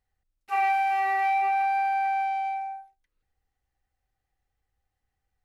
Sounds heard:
wind instrument and woodwind instrument, musical instrument, music